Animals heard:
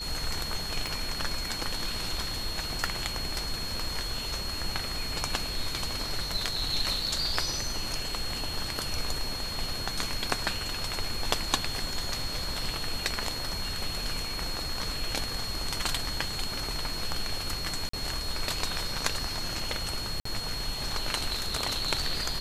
Black-throated Blue Warbler, Blackburnian Warbler, Yellow-rumped Warbler